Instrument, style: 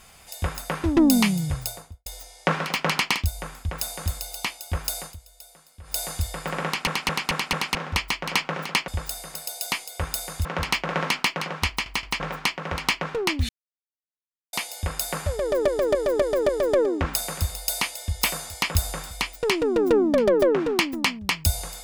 drum kit, latin